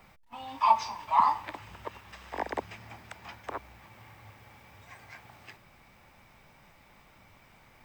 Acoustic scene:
elevator